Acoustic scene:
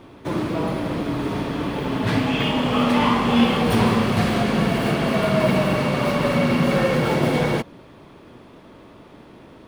subway station